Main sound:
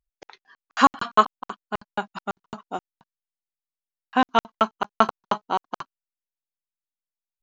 laughter